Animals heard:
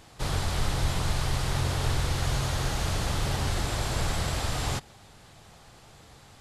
unidentified bird